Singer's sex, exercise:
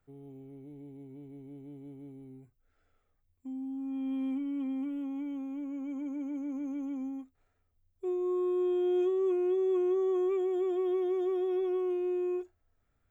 male, long tones